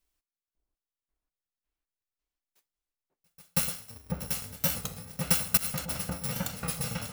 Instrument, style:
drum kit, hiphop